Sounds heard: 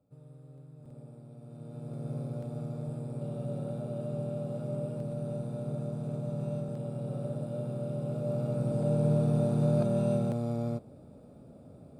singing, human voice